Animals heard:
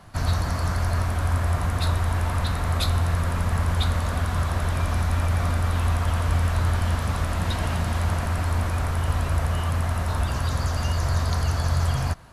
Red-winged Blackbird, Swamp Sparrow